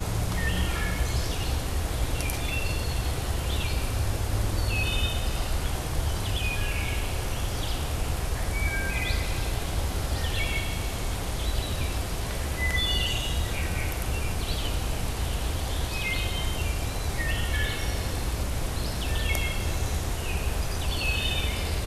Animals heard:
Red-eyed Vireo, Wood Thrush